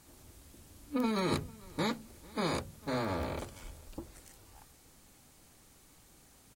durys geros42
wooden door squeaks